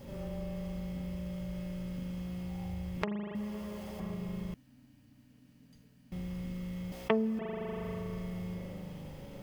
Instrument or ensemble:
electric guitar